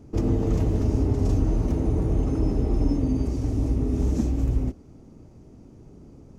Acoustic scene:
bus